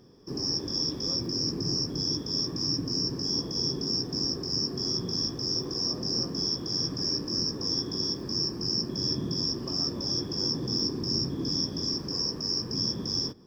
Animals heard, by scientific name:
Eumodicogryllus bordigalensis